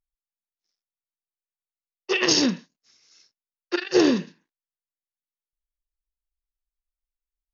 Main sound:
throat clearing